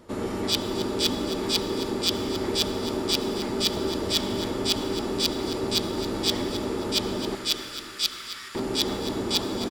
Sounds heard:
insect, wild animals, animal